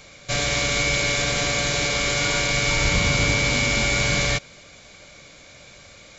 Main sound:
pump